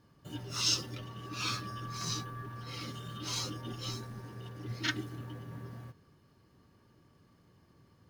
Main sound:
sniff